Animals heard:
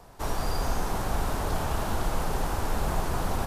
Black-throated Green Warbler